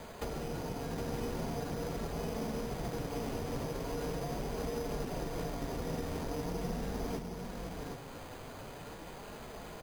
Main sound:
fan